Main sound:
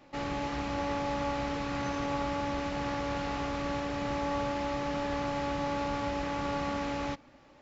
fan